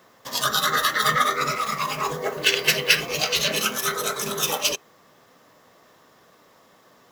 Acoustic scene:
restroom